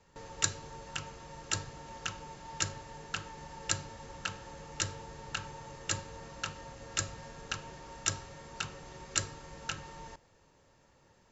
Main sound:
valve